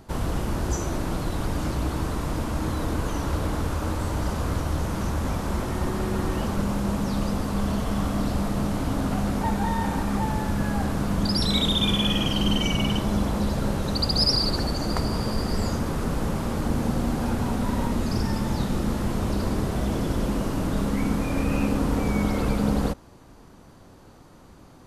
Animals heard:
Streak-headed Woodcreeper, Tropical Kingbird